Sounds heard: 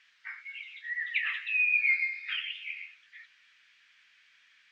bird, wild animals, animal